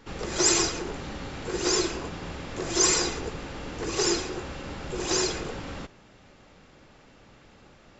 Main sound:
slide rail